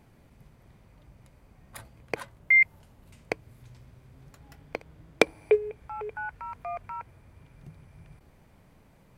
20141119 barrier H2nextXY
Sound Description: pushing button sound, dialing a phone number
Recording Device: Zoom H2next with xy-capsule
Location: Universität zu Köln, Humanwissenschaftliche Fakultät, Danteweg
Lat: 50.934932
Lon: 6.921444
Recorded by: Lia Wang and edited by: Carina Bäcker
This recording was created during the seminar "Gestaltung auditiver Medien" (WS 2014/2015) Intermedia, Bachelor of Arts, University of Cologne.
barrier, cologne, dialing-tone, field-recording, university